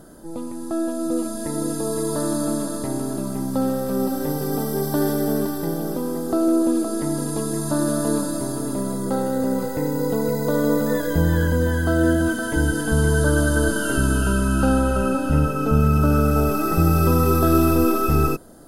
A short drone-ambient intro by Dead Tubes Foundation
Created with guitar (Phil Pro) and bass (Cort Action V)
Guitar recorded by Shure PG58 microphone and DIY mic preamp
Amp used: Fender Champ 5F1 clone (DIY stuff)
Software reverb and delay in postproduction
Software used: Audacity (free), FL Studio
Synths made in FL Studio Sytrus
sci-fi, electro, intro, dark, processed, synth, music, cinematic, space, atmosphere, drone, dreamy, ambient, soundscape, ambience